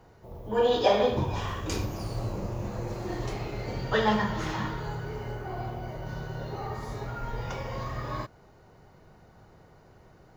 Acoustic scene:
elevator